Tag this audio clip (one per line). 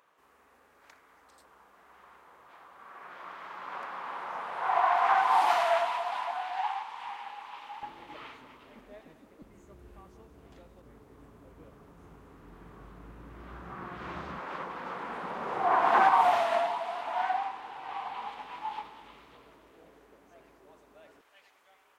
vw
emergency
golf
stop
gti
tyres